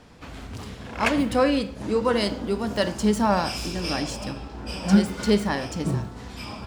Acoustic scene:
restaurant